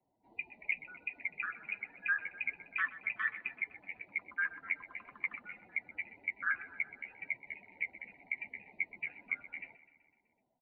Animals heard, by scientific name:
Boana bischoffi, Leptodactylus latrans, Sphaenorhynchus surdus